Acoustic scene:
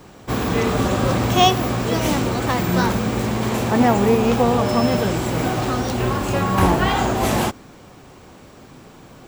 cafe